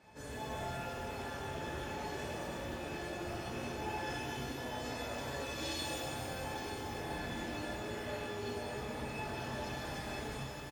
Ambient, restaurant: people talking, drums and piano playing, silverware noises. Recorded with a Galaxy S4. The sound was processed to remove peaking and crashing noises.
background, field-recording, ambience, ambient